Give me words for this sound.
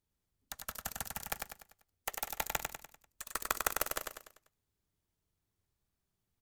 Computer keyboard - Pressing fast and hard
Angry or impatient clicks and presses on keyboard. Recorded with Sennheiser MKE600 boom mic into Zoom H5.
angry, annoyed, button, click, clicks, computer, effect, fast, finger, game, hard, impatient, keyboard, laptop, nervous, press, pressing, sfx, sound, technology, typing, user, waiting, writing